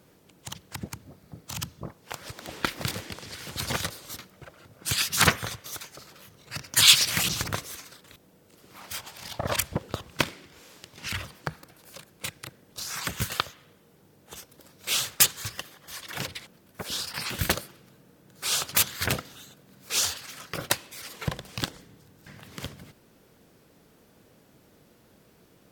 book browsing02
Foley sounds of book browsing recorded in room
includes
- random browsing
- single pages turn
- random browsing
recorder: Tascam HD-P2
mic: Rode NTG-2
processing: none
Book, browsing, flip, read, reading